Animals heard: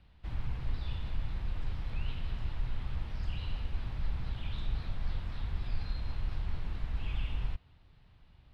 Broad-winged Hawk, Red-eyed Vireo, Unknown Mammal